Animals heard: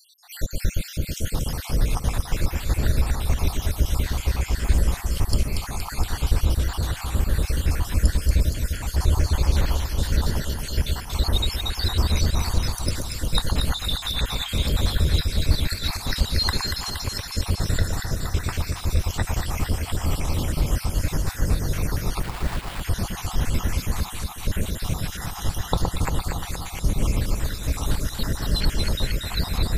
Ovenbird, Winter Wren